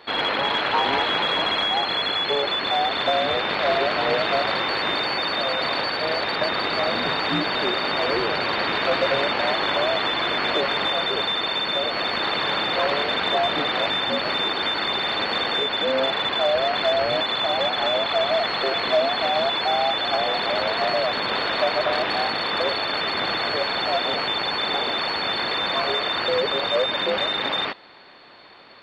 Radio interference on assignment operator (I'm not a ham radio operator, does anyone could clarify what exactly it is in the comments? Thanks so much)